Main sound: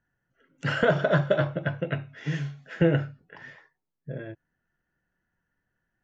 laughter